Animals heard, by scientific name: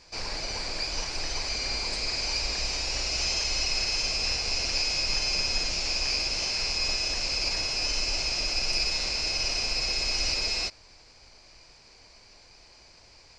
Adenomera marmorata, Leptodactylus notoaktites